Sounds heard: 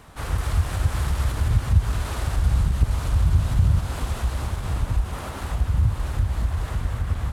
wind